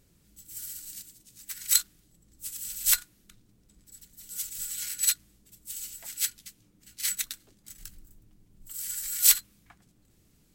slinky Copy
coil, thrill, impact, evil, coins, machine, ghost, sac, garcia